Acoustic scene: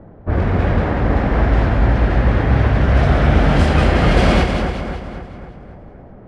street